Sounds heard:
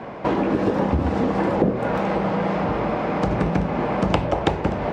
keyboard typing